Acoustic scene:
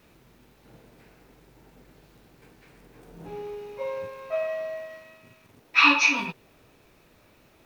elevator